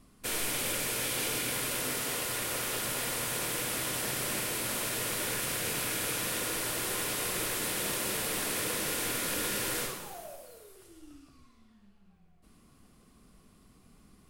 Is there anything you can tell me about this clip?
Dyson Hand Dryer
Dyson Commercial Bathroom Hand Dryer.
Bathroom, Blower, Dryer